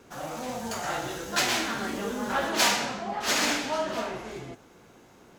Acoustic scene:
crowded indoor